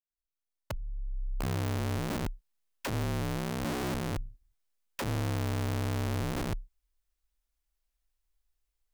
I had used FL Studio 11's 3xOsc to make these. In the piano roll I used the note slider and note properties (like Cutoff, velocity, and Resonance) to modify each body of the kicks. They're all in C so there shouldn't be any problems in throwing it into a sampler and using it. BE SURE to msg me in any song you use these in. :D